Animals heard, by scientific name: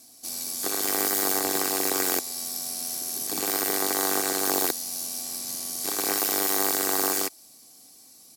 Roeseliana roeselii